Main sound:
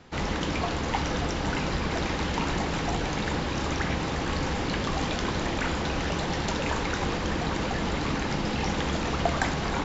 pump